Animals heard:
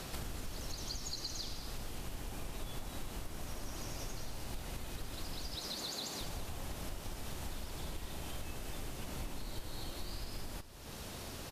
Black-throated Blue Warbler, Chestnut-sided Warbler, Hermit Thrush